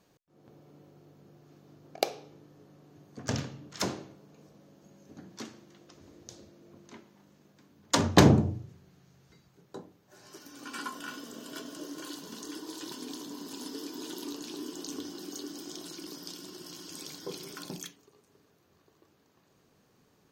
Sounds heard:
door open close, light switch, running water